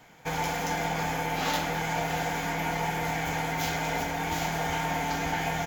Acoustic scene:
restroom